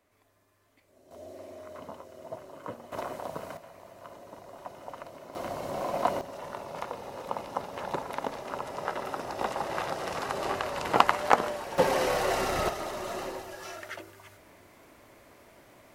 Car on gravel
Car that drives on a gravelroad.
car, road